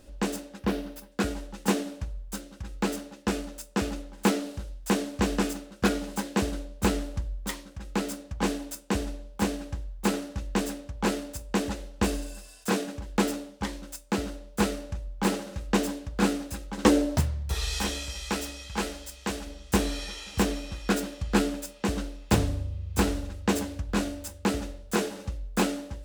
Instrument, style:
drum kit, neworleans